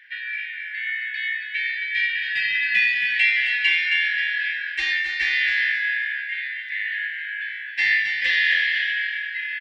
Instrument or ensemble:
solo piano